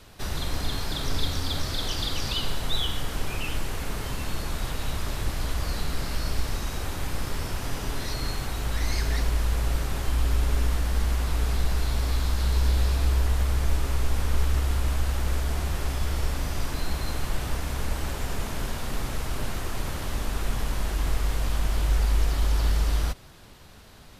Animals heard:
Black-capped Chickadee, Black-throated Blue Warbler, Black-throated Green Warbler, Ovenbird, Scarlet Tanager, Unknown